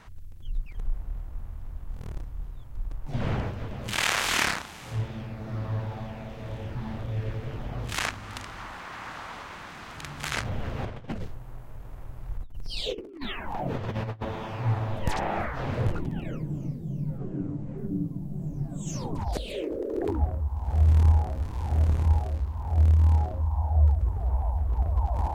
Postprocessed (granularized) sample of me playing Reaktor5Demo.
chirp, experimental, granular